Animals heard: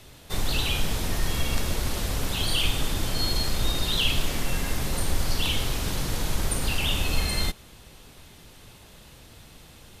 Black-capped Chickadee, Eastern Chipmunk, Hermit Thrush, Red-eyed Vireo